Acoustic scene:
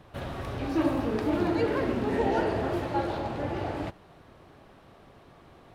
crowded indoor